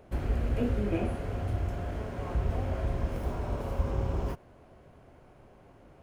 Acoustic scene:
subway